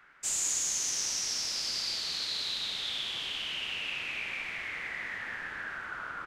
White Noise (High to Low)
a, cutoff, high, low, simple, whitenoise